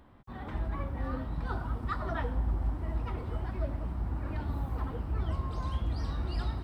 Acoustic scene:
park